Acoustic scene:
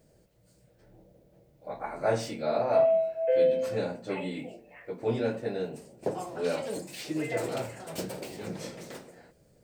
elevator